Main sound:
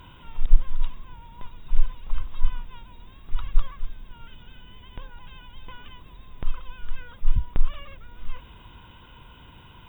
mosquito